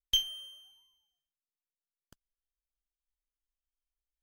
A retro video game reload sound effect.
game, nes, reload, retro, video